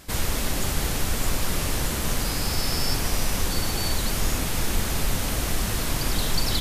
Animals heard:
Black-throated Green Warbler, Ovenbird